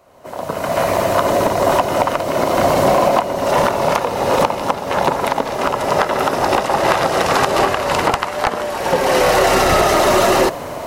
Car on gravel
Car that drives on a gravelroad.
car, road